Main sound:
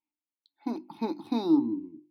cough